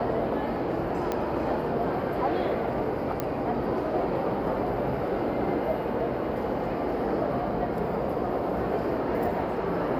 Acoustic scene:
crowded indoor